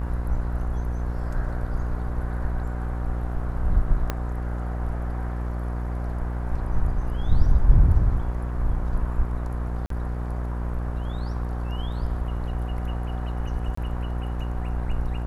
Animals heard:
Northern Cardinal, Song Sparrow